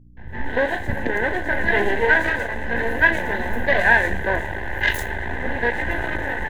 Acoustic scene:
restaurant